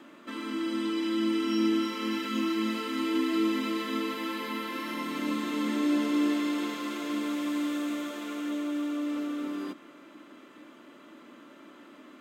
PADS & CINEMATIC PERCUSSIONS
Tools of Choice: Omnisphere & Damage. 100BPM
pad, soundscape